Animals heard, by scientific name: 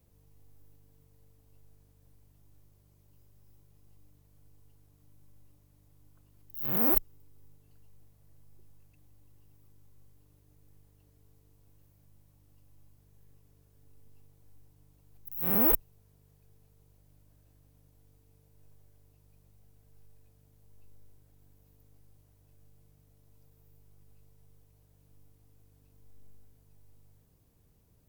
Poecilimon lodosi